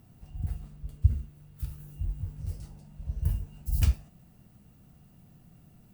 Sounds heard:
footsteps